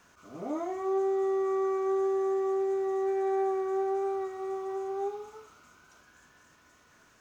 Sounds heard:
dog, domestic animals and pets, animal